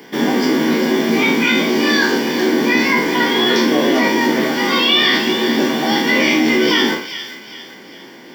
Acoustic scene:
park